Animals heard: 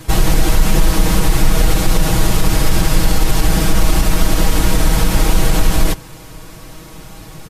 Black-throated Green Warbler